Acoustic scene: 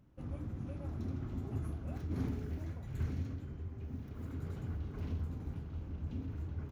bus